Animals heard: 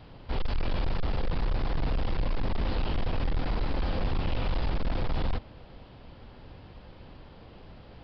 Red-eyed Vireo